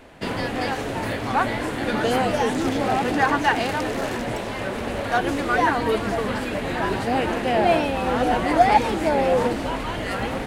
big crowd chatter
A big crowd of people chatting away. Recorded with Sony HI-MD walkman MZ-NH1 minidisc recorder and a pair of binaural microphones.
chat, crowd, chatter, laughing, laughter, gathering, outdoor, laugh